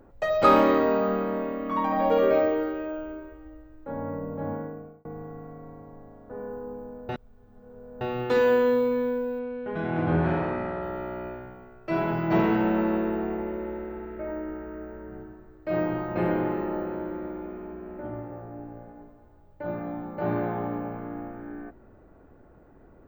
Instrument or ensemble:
solo piano